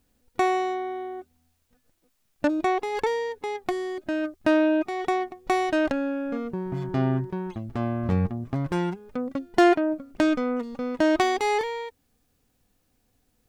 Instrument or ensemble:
acoustic guitar